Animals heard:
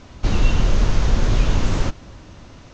Black-capped Chickadee, Hermit Thrush, Red-eyed Vireo